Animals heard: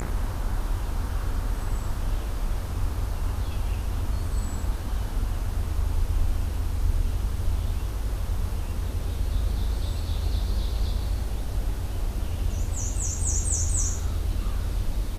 American Crow, Black-and-white Warbler, Hermit Thrush, Ovenbird, Red-eyed Vireo